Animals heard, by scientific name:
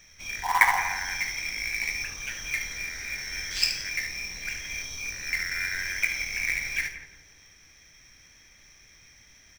Dendropsophus minutus, Leptodactylus podicipinus, Phyllomedusa sauvagii, Pithecopus azureus